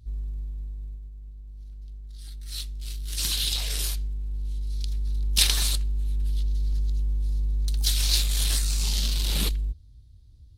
old navy glory